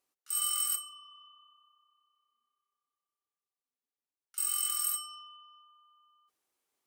Ring Bell
Ringing, Antique, Bell, Plate